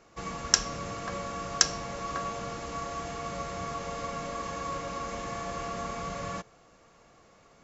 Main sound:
valve